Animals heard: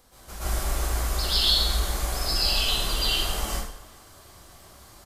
Red-eyed Vireo